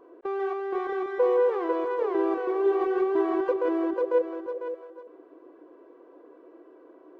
portamento-little-loop
Synth sound created in ICHI. 124 bpm
These loops were created for a track which was a collab with AlienXXX for the Thalamus Lab 'Open collaboration for the creation of an album'
portamento, melodic, 124, electronic, electro, legato, ambient, 124-bpm, synth, loop